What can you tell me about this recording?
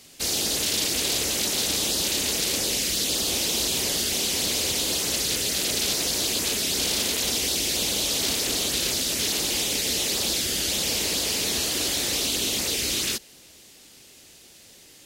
This sample is part of the “Wind” sample pack. Created using Reaktor from Native Instruments. This is a slowly evolving wind from outer space. More like a drone.